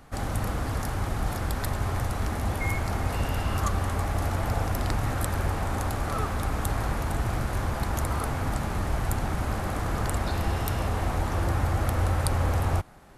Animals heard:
Canada Goose, Red-winged Blackbird